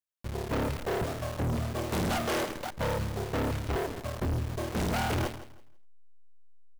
A choppy, dark bass line, with lots of weird filter sequence and noises.